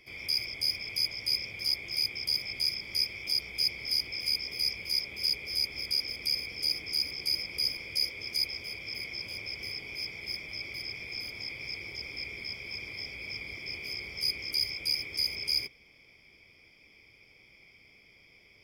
sherman 29aug2009tr15
ambient, california, crickets, sherman-island